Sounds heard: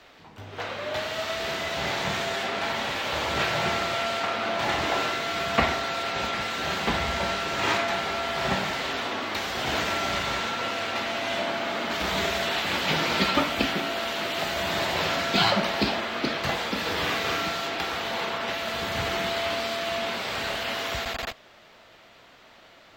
vacuum cleaner